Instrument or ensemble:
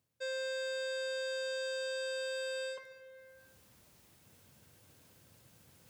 accordion